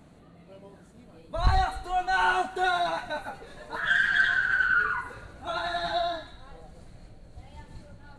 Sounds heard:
screaming, human voice